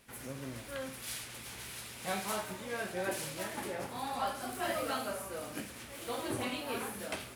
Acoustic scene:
crowded indoor